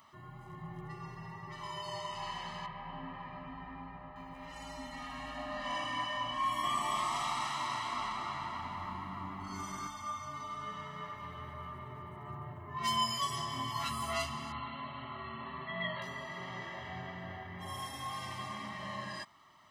Synthesized scraping and howling sounds.